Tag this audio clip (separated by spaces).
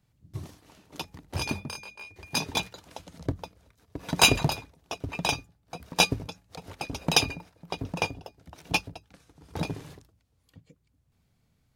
box-of-glass glass-tinging